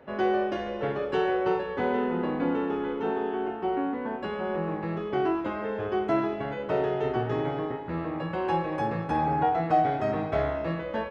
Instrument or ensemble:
solo piano